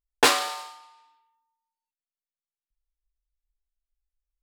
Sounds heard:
snare drum, drum, percussion, musical instrument, music